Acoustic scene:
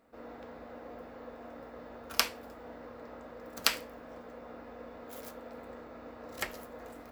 kitchen